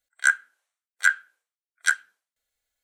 wooden frog fast
A decorative wooden frog bumpy on its back making guiro-like sounds when combing with a wooden rod. Fast rod movement.
Recorded by Sony Xperia C5305.